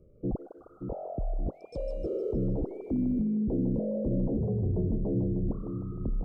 Blonk Seq
A Fast Sequence on a doepfer modular
FM -> VCA -> Waveshaping -> lopass gate
Spring Reverb
synthesis, Synthetic, Synth, doepfer, Modular, Bell, FM, noodle, Noise, Synthetizer, west-coast-synthesis, sequence